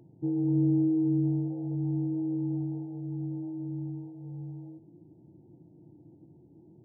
temple bell 002
Sound of a 1200 lbs. Japanese Temple Bell. Cast in 1532 and made of bronze. Recording from 2023 New Years Public bell ringing ceremony. San Francisco. medium receding tone. Mono
Buddhist, Japanese, bell, church, meditation, prayer, temple